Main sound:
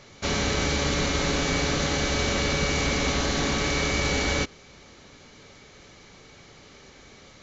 pump